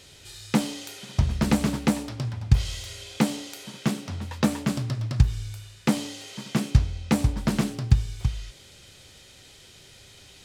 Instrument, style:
drum kit, rock